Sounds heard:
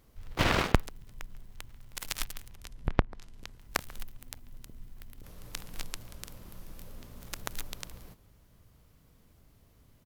crackle